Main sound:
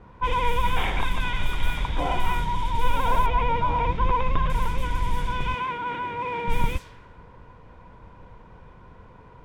mosquito